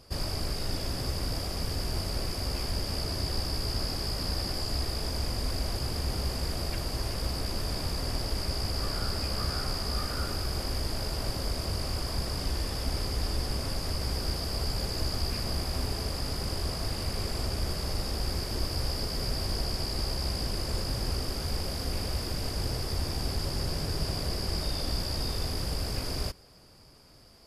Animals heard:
American Crow